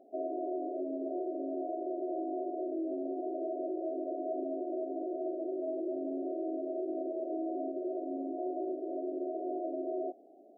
cloudcycle-cloudmammut.77
soundscape, ambient, divine, space, drone, evolving